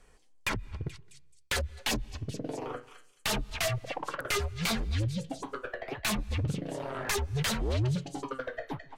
Piped squiggle
pipe sound with env and glitch sounds
edm, serum, synth